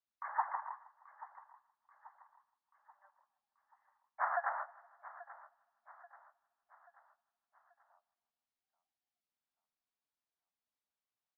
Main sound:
laughter